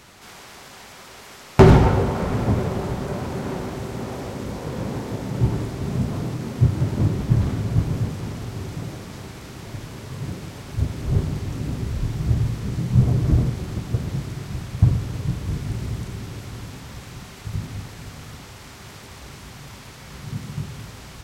Summer Storm Thunder LightingStroke Short Loud
Edited from small summer storm (8minute) thunder was very loud
almost like a explosion
kvarner, lighting, loud, short, storm, stroke, summer, thunder